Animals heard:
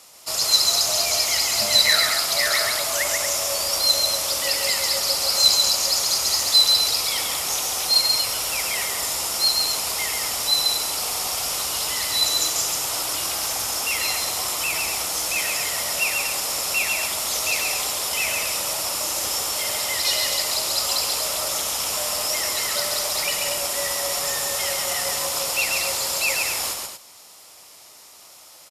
Black-backed Puffback, Tawny-flanked Prinia